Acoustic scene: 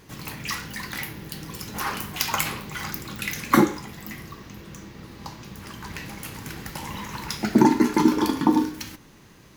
restroom